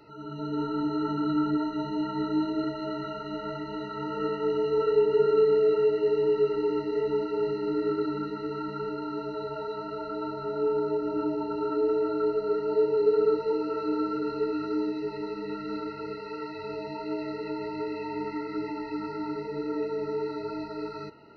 howling terror
a droning, somewhat howling sound